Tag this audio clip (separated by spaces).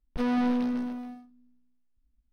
analogue bitcrushed circuitbending distorted glitch percussion pianola snare snare-drum toy